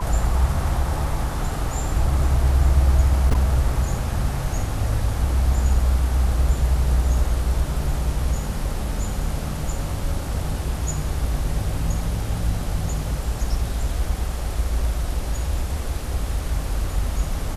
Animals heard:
Black-capped Chickadee